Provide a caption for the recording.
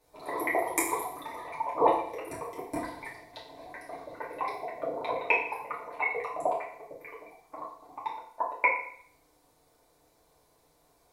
A hydrophone recording of a stick being poked into the mud at the bottom of a pond to release some of the methane trapped within.Piezo hydrophone > Shure FP 24 > Sony PCM M10